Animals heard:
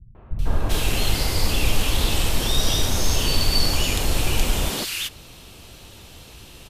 Black-throated Green Warbler, Red-eyed Vireo